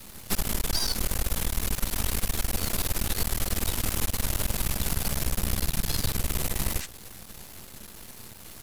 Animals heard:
Eurasian Skylark, Hawaii Amakihi